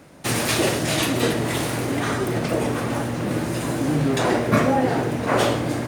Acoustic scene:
restaurant